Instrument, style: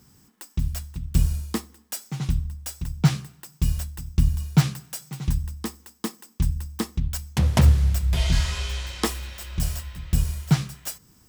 drum kit, funk